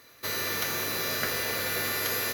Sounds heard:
footsteps, vacuum cleaner